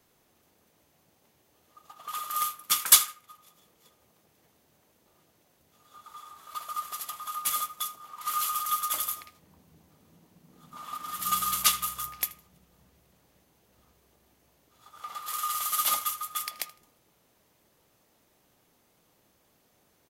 playing-the-heater2
Recorded in a hotel's bathroom - heater with bars is really great instrument.
heater, bathroom